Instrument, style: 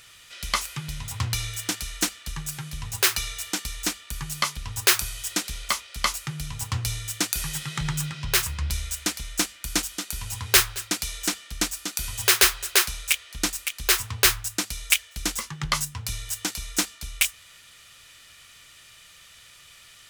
drum kit, latin